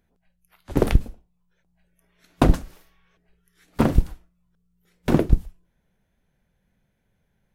Falling body on floor, layered (pants filled with shoes + heavy stone), AKG2006 + Audacity